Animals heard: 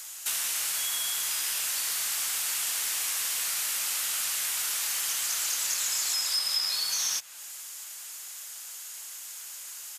Black-throated Green Warbler, Blackburnian Warbler, Hermit Thrush, Ovenbird